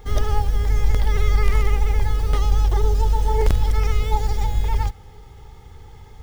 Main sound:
mosquito